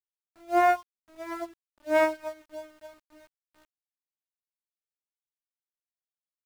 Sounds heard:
brass instrument, musical instrument, music